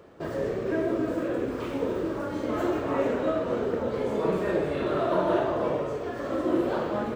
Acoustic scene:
subway station